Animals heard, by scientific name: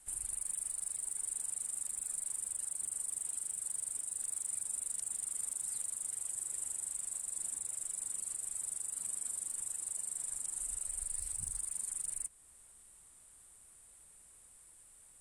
Okanagana bella